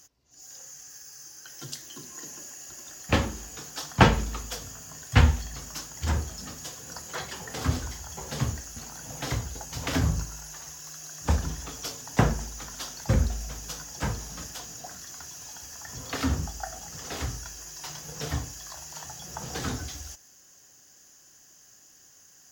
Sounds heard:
running water, wardrobe drawer open close